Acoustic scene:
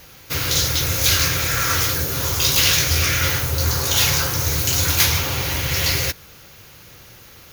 restroom